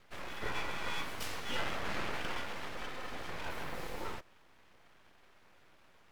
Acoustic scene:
crowded indoor